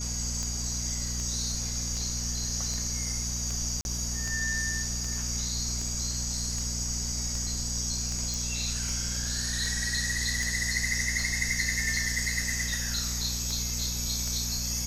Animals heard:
Cinereous Tinamou, Cinnamon-throated Woodcreeper, Hauxwell's Thrush